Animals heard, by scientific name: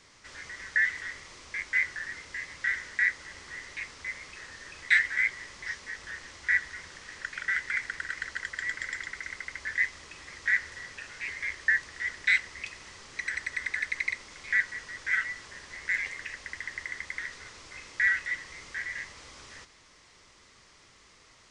Boana bischoffi, Sphaenorhynchus surdus